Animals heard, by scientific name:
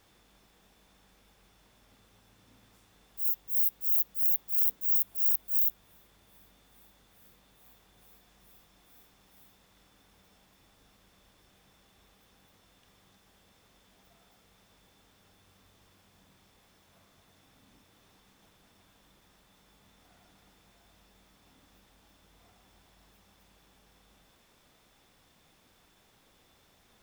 Uromenus brevicollis